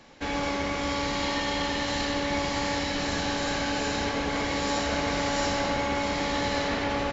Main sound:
fan